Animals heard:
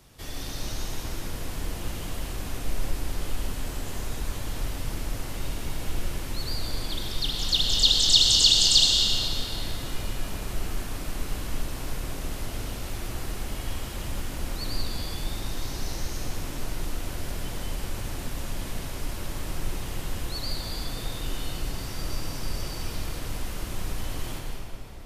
Black-capped Chickadee, Black-throated Blue Warbler, Eastern Wood pewee, Ovenbird, Red-eyed Vireo, Wood Thrush, Yellow-rumped Warbler